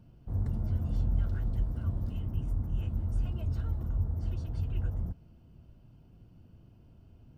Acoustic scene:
car